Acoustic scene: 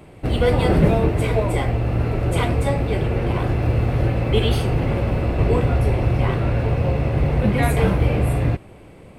subway